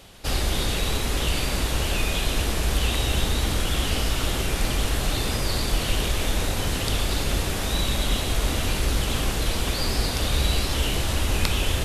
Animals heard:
Eastern Wood-Pewee, unidentified bird